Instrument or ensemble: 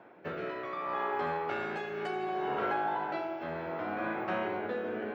solo piano